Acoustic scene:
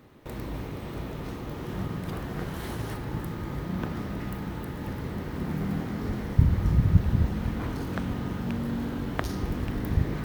residential area